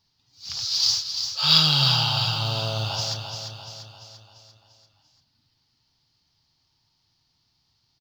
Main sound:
sigh